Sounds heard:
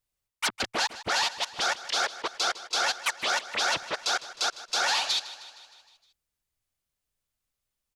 scratching (performance technique), musical instrument, music